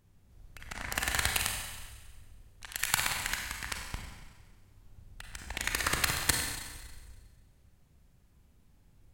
Rubik's cube: squashing and twisting pt.2
This is the recording of a Rubik's cube manipulation.
I recorded myself while squashing and twisting a Rubik's cube.
Typical plastic and metallic sounds.
Rubik, manipulation, Cube, squash, twist